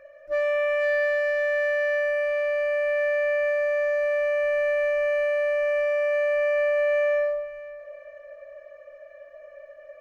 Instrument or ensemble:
tenor saxophone